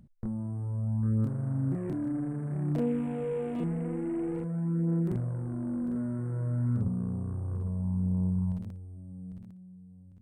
electric organ
This sound came out noisy before I realized and had placed
it here in the basket. I took a sine wave that was lower
in its original form than 440 hertz. I took subsamples and
changed the pitch, to create a very simple motif.